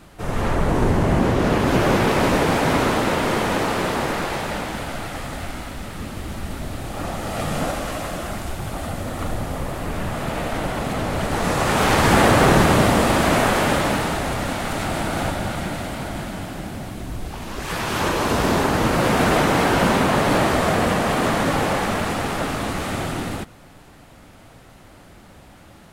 Coloane HacsaBeach 4 50
Hacsa Beach Coloane Macau